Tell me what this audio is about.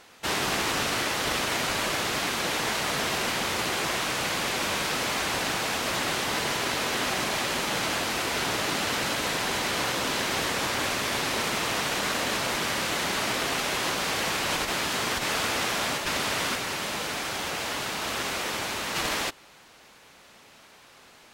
TV Static Morphagene Reel
Included on this Reel are 40 Splices of static, captured while scanning the VL, VF and UHF bands on an analog television set. Since the U.S. conversion to digital broadcast signals in 2009, these bands have been providing endless streams of noise for all to enjoy.
analog-broadcast, morphagene, static